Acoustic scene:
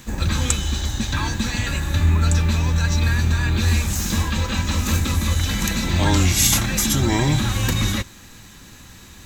car